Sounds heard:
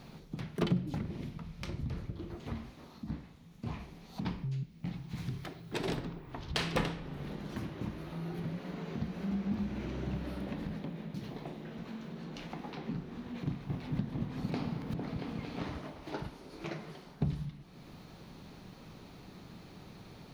door open close, footsteps, phone ringing, window open close